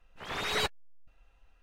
Spacey Quick 1
sci fi flourish - a quicky
laser, science-fiction, teleport, sci-fi, alien